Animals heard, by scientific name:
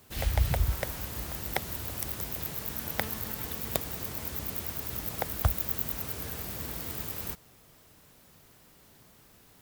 Decticus verrucivorus